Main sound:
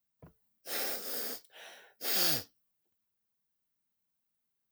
sniff